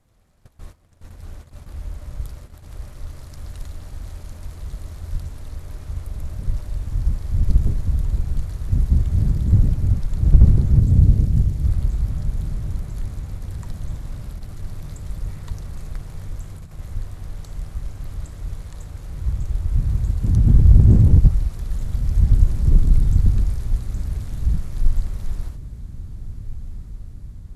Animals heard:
Northern Cardinal